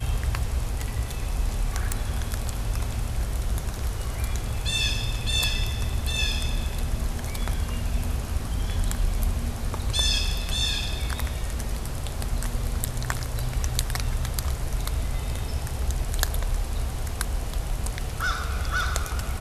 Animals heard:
American Crow, Blue Jay